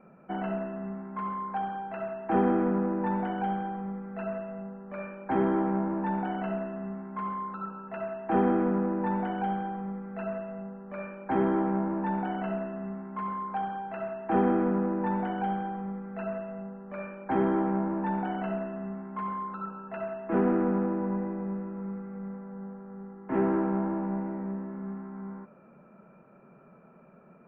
Piano Loop Em 160 BPM
160, bpm, chill, Em, EMinor, hiphop, jazz, lo-fi, lofi, loop, loops, melody, music, nostalgic, pack, packs, piano, pianos, relaxing, sample, samples, sound